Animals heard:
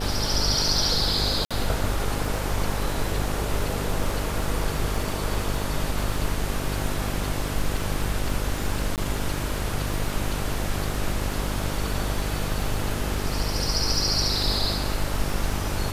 Black-throated Green Warbler, Dark-eyed Junco, Ovenbird, Pine Warbler